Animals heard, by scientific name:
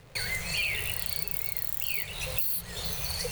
Isophya speciosa